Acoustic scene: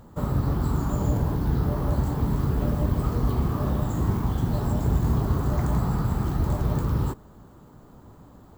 park